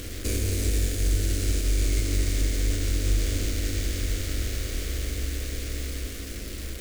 ufo-explosion-3
Sounds used in the game "Unknown Invaders".
gun, game, space, ship, alien, galaxy, ufo